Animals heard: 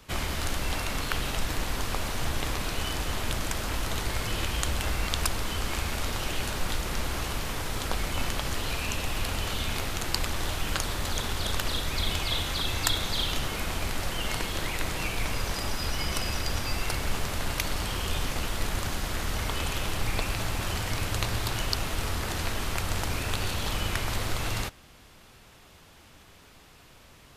American Robin, Ovenbird, Red-eyed Vireo, Rose-breasted Grosbeak, Yellow-rumped Warbler